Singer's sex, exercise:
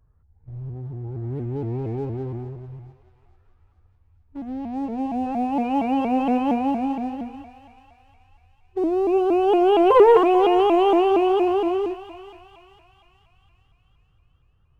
male, long tones